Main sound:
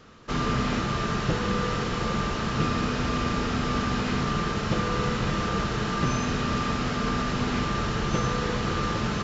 slide rail